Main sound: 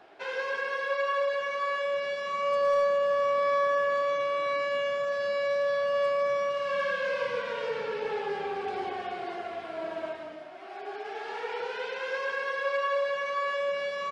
siren